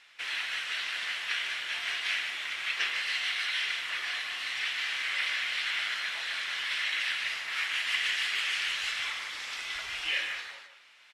some factory sounds210810
21.08.2010: about 12.15. calm sounds from some factory on Spichrzowa street in the center of Poznan. the sound recorded out of the open window.
center, clicks, factory, field-recording, poland, poznan, street, swoosh